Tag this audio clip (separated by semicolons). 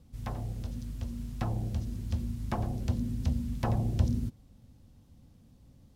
drums; play